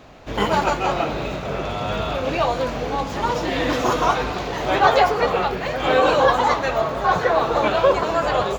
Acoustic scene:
crowded indoor